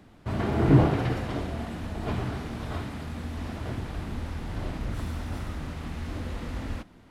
Sounds from the construction site.